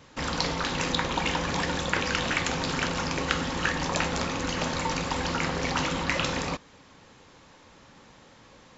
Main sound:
pump